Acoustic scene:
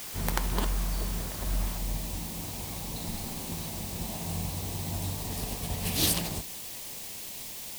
elevator